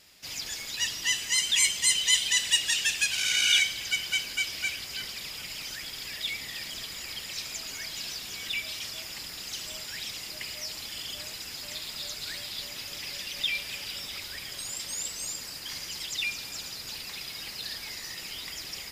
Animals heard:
Hamerkop, Red-cheeked Cordonbleu